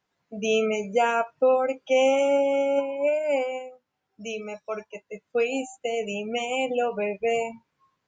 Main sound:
sigh